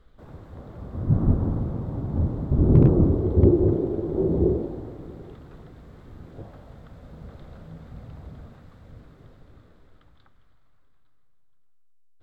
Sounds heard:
thunder, thunderstorm